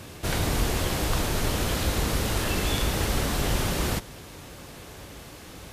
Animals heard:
Red-eyed Vireo